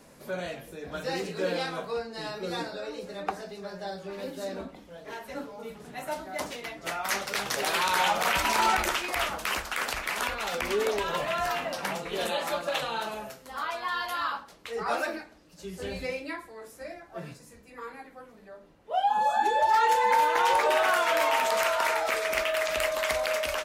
Crowd Small Place
place, crowd